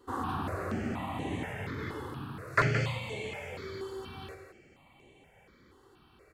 As I walk around the streets of Gwangju, I pass by a small house. inside there are some women singing and hitting the drum. Some ancient Song.
Field-recording, singing, voice, city, korea, shamane, street